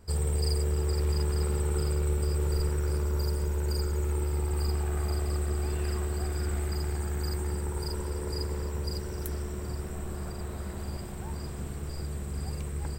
soundscapes at hammerklavier's neighborhood